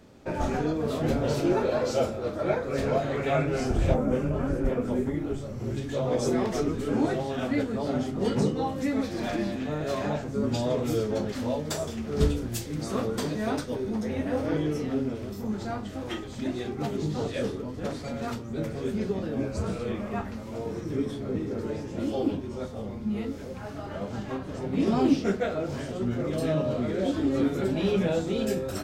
Inside the famous T'Brugs Beertje in Bruges, the sounds of a busy bar